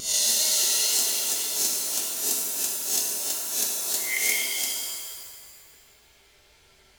14 drum mix(8) aL
Modern Roots Reggae 14 090 Bmin A Samples